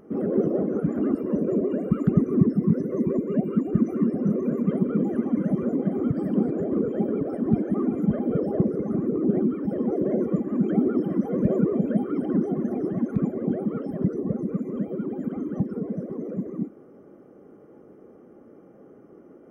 Magic Bubbles
Sparkling bubbles sound effect
bubbles, bubbling, fx, magic, sfx, sparkling